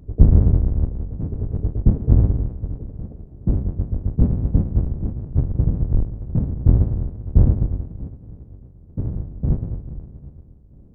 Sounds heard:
gunshot and gunfire, explosion